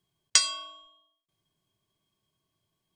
anvil strike 5
The sound of what I imagine a hammer striking an anvil would probably make. This was created by hitting two knives together and resampling it for a lower pitch.
hit, hard, processed, strike, anvil